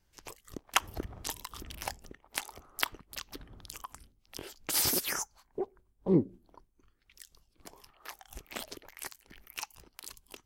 Banana Munching
Nom nom. Tasty!
Recorded with Zoom H2. Edited with Audacity.
banana, bananas, chomp, comedic, comedy, eat, eating, food, fooding, fruit, health, healthy, nom, nomnom, nourishment, tasty